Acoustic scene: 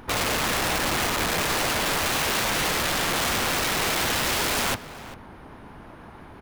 street